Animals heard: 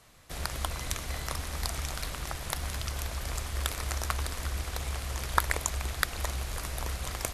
Blue Jay